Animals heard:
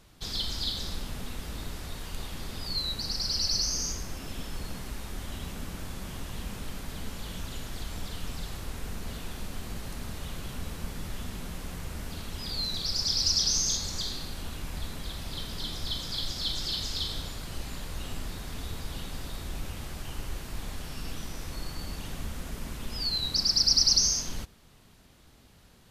Black-throated Blue Warbler, Black-throated Green Warbler, Blackburnian Warbler, Ovenbird, Red-eyed Vireo